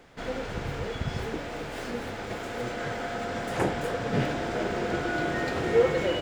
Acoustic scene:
subway